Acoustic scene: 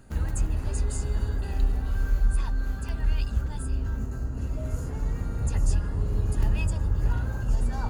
car